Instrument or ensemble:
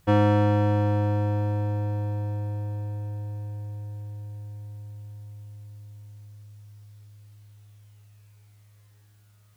fm piano